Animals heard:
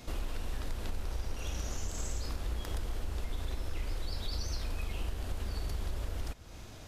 Magnolia Warbler, Northern Parula, Red-eyed Vireo